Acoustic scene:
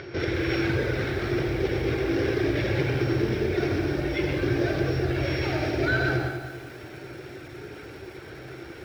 residential area